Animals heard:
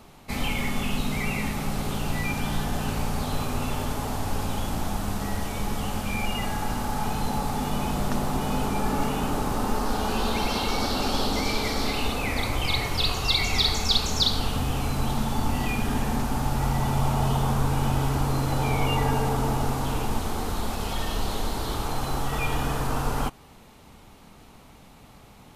Black-capped Chickadee, Ovenbird, Red-breasted Nuthatch, Rose-breasted Grosbeak, Wood Thrush